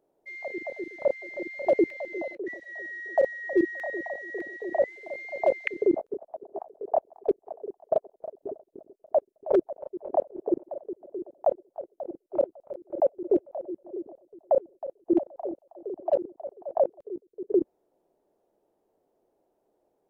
NAVY WHISTLE HEAVY SONAR
This is our rendition of heavy sonar looking for that enemy ship in the ocean. We thew in a bowswain's whistle just because that sounds like navy jargon in the mix. The pings are reworked bat chatter.